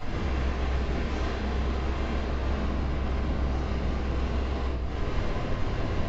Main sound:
fan